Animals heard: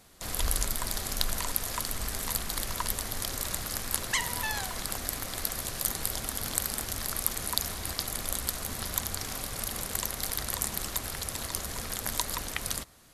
Wood Duck